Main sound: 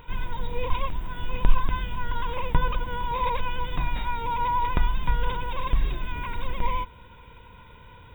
mosquito